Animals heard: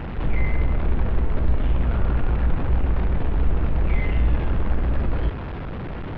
Pine Warbler, Red-eyed Vireo, Veery